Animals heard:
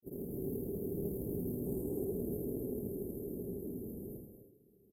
Hermit Thrush